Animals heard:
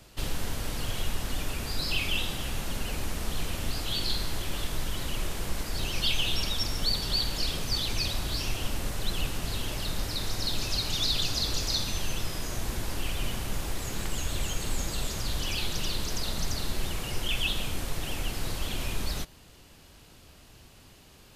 Black-and-white Warbler, Black-throated Green Warbler, Indigo Bunting, Ovenbird, Red-eyed Vireo